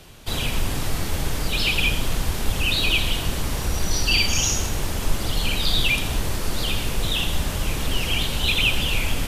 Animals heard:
Black-throated Green Warbler, Red-eyed Vireo